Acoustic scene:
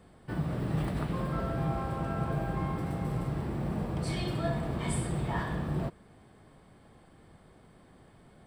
subway